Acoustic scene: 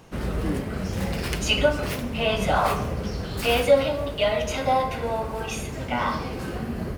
subway station